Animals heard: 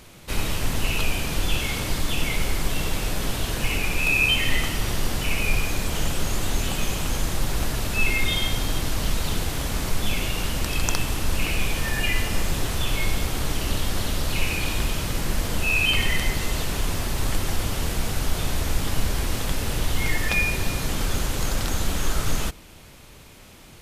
American Crow, American Robin, Black-and-white Warbler, Ovenbird, Wood Thrush